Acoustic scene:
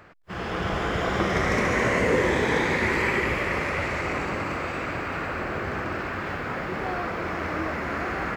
street